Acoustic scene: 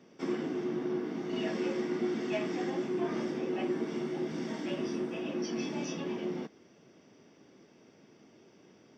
subway